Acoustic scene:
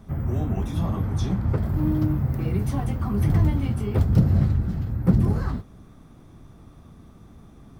bus